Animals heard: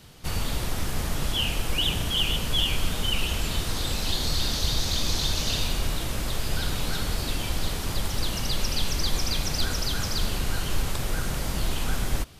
American Crow, Blackburnian Warbler, Eastern Wood pewee, Ovenbird, Red-eyed Vireo, Scarlet Tanager